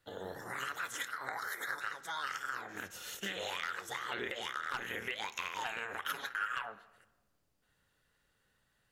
Restrained Zombie
This was just my voice. No effects used.
moan, zombie